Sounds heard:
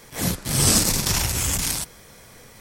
tearing